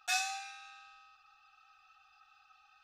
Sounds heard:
gong, percussion, musical instrument, music